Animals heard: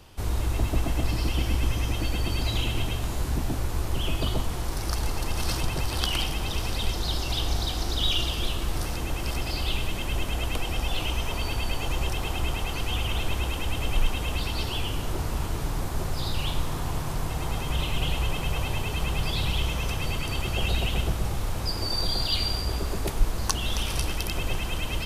Black-throated Green Warbler, Broad-winged Hawk, Ovenbird, Red-breasted Nuthatch, Red-eyed Vireo, Yellow-bellied Sapsucker